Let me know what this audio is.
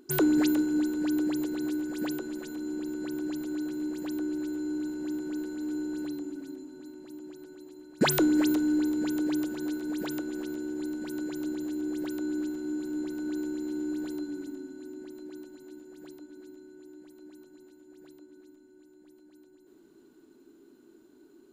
Bell sound with bubbly background. Made on a Waldorf Q rack